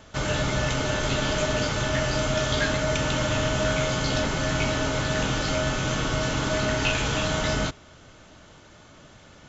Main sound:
pump